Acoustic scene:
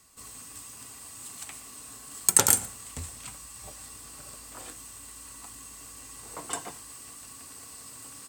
kitchen